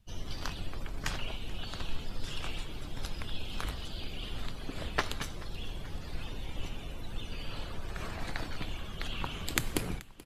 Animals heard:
Red-eyed Vireo